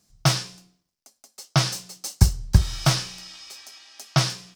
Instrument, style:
drum kit, hiphop